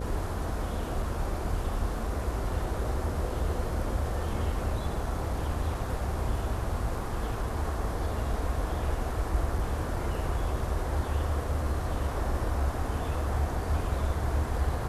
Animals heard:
unidentified bird